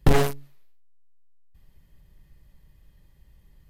A synthesized horn or trumpet blast being distorted by a modified "My First Pianola" electronic children's toy. The note was originally C